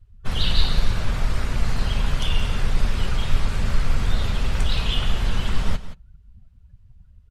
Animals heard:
Red-eyed Vireo